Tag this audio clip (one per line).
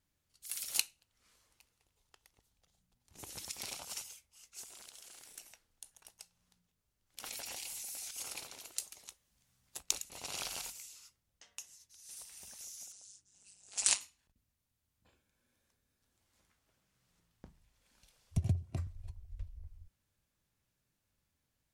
alba
cinta
construcci
flex
flexometer
il
midiendo
n
tape